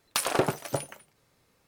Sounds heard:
shatter, glass